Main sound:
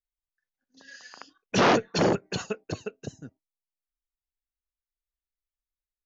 cough